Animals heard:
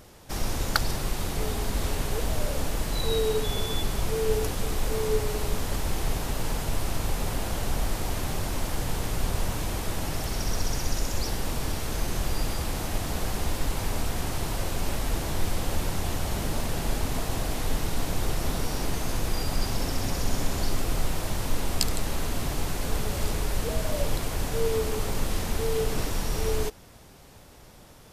Black-capped Chickadee, Black-throated Green Warbler, Mourning Dove, Northern Parula